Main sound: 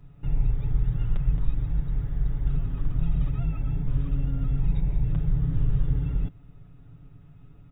mosquito